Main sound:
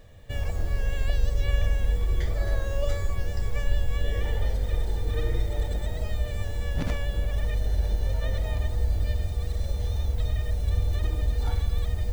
mosquito